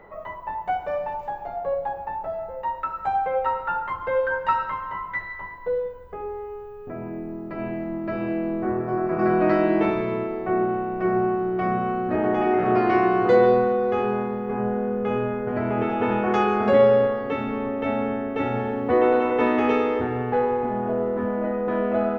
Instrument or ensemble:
solo piano